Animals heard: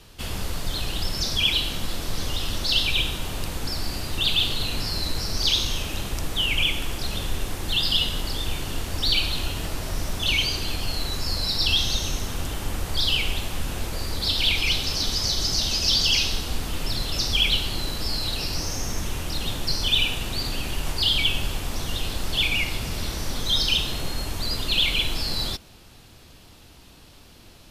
Black-throated Blue Warbler, Black-throated Green Warbler, Eastern Wood pewee, Ovenbird, Red-eyed Vireo